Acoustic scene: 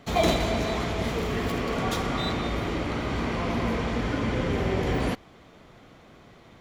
subway station